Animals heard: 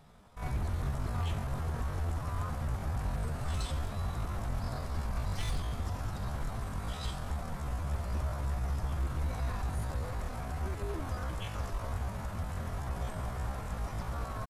Common Grackle, unidentified bird